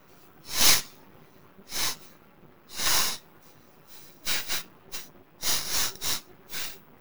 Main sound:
sniff